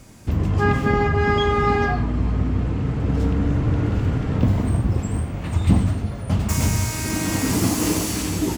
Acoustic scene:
bus